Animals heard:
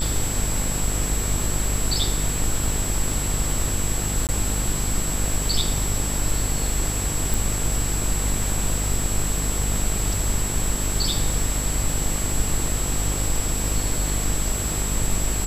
Black-throated Green Warbler, Golden-crowned Kinglet, Yellow-bellied Flycatcher